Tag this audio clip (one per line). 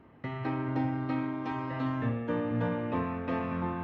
loop
bigbeat
big
funky
grand
grandpiano
klavier
beat
132
piano
funk
steinway
steinweg